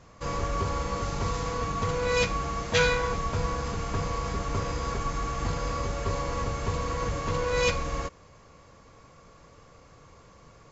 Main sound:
slide rail